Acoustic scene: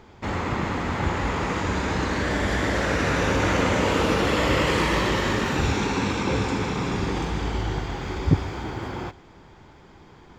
street